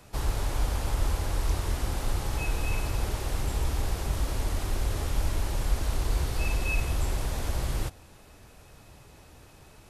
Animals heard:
Tufted Titmouse